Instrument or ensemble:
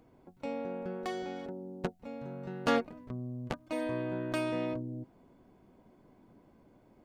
acoustic guitar